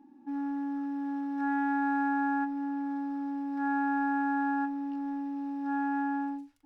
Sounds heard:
wind instrument and woodwind instrument, musical instrument, music